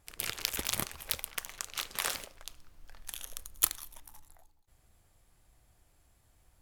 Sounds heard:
crumpling and crinkling